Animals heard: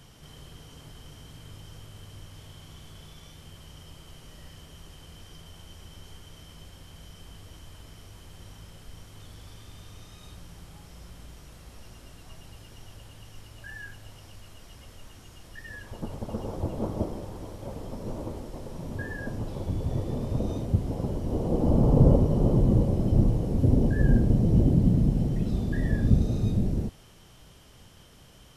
Boat-billed Flycatcher, Long-tailed Manakin